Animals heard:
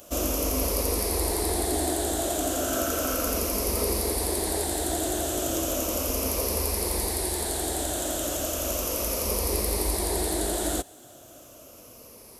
Downy Woodpecker